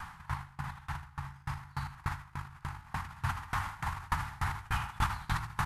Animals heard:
unidentified bird